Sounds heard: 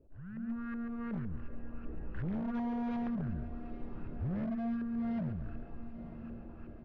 telephone, alarm